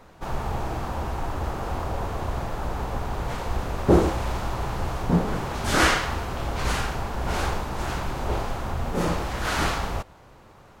room tone campground bathroom with heavy distant highway +guy comes in, uses toilet and leaves wood stall doors open close roomy
distant, haze, tone, campground, highway, hum, room